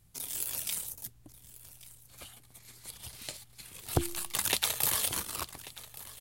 Ripping Thick Sheet 01
Someone ripping thick paper.